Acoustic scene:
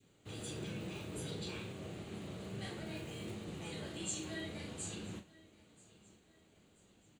subway